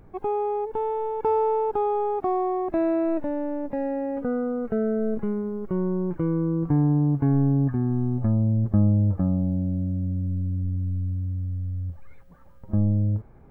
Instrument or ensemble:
electric guitar